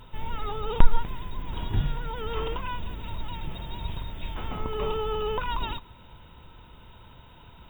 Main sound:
mosquito